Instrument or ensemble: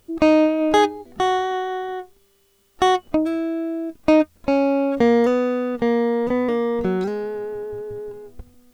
acoustic guitar